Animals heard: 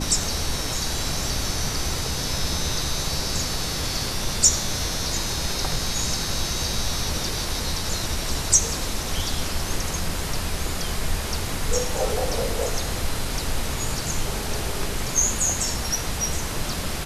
Rufous-capped Warbler, Rufous-tailed Hummingbird